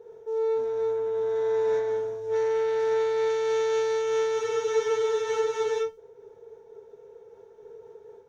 Saxophone hoarse sound.
Amostra de som de nota de saxofone longa, arranhada, vibrada.